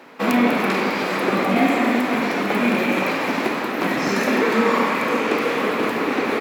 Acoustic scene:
subway station